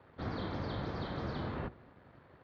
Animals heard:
Ovenbird